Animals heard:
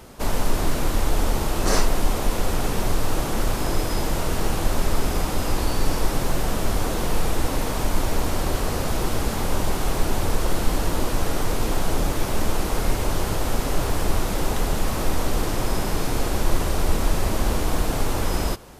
Black-throated Green Warbler